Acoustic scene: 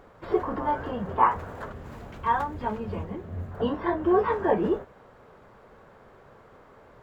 bus